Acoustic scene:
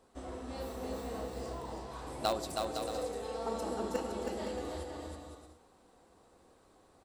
cafe